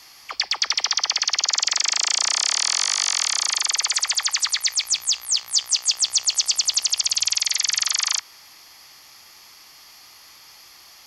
Monotron LFO rate
Sound effects created with Korg's Monotron ribbon synth, for custom dynamics and sound design.
Recorded through a Yamaha MG124cx to an Mbox.
Ableton Live
Ableton Live
korg, Monotron, Sample, sampler, sfx, sound, synth